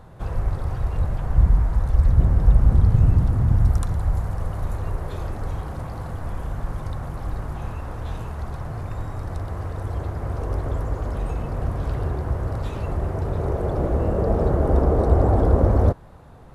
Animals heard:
Common Grackle